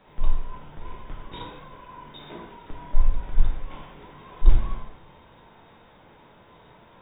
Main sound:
mosquito